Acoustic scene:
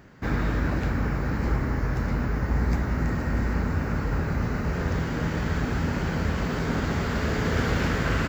street